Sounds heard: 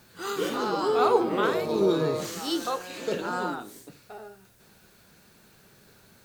crowd, gasp, human group actions, breathing, respiratory sounds